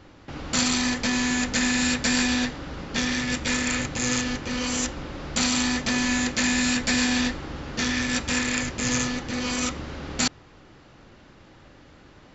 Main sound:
slide rail